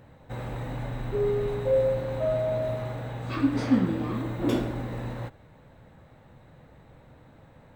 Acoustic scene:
elevator